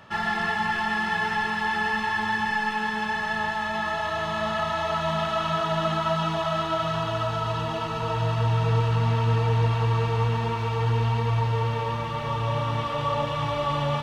voice melody
angels, choir, dead, evil, jupiter, mars, mekur, Melody, mysterious, planet, sadness, saturn, space, synth, uranus, venus, voice